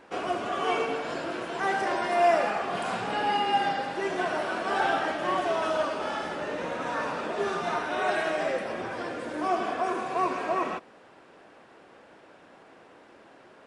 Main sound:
shout